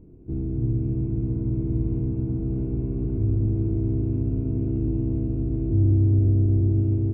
a space ambient sound forwards
Effect, Fi, Game, Sci, Sound